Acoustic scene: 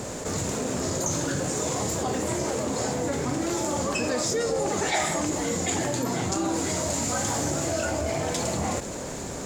crowded indoor